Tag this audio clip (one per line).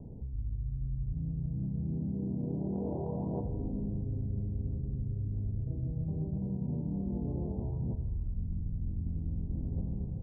beats
sounds
weird